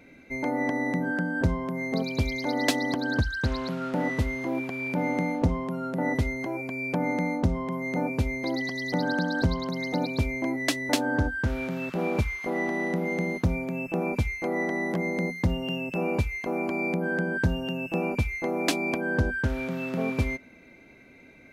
Garageband-made music. Cheerful, relaxing. Great background for games, videos, animations, etc.
cheerful, peaceful, pastoral, relaxing, flute, chirping-birds, song, piano, stardew-valley, atmosphere, garageband, calming, animal-crossing, game-ambience, video-game-music, cottagecore, music